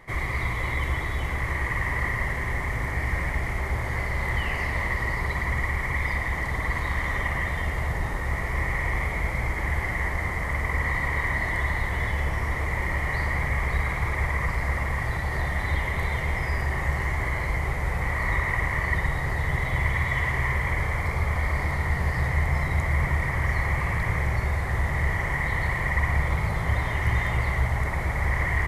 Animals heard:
Veery